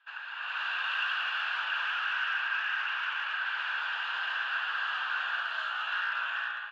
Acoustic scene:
street